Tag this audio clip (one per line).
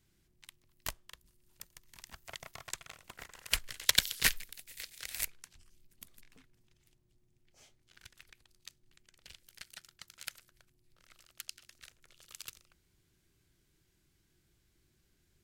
dead-season
zombie
splat
foley
blood
gore
flesh
horror